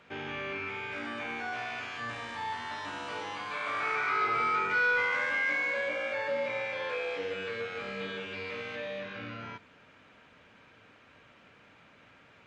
Resonated Moan
Female moan, tuned down, timestretched and heavily treated with the resonator of Ableton Live. No instrument played. The melodic structure is a result of resonated crackling and hissing.
female, melodical, moan, resonator, timestretched